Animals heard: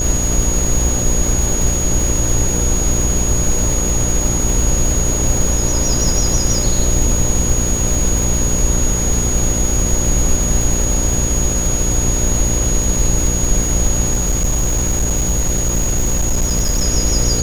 Mourning Dove, Yellow-rumped Warbler